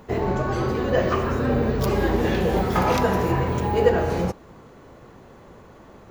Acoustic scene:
cafe